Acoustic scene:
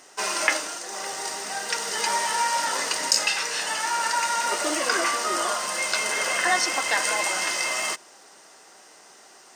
restaurant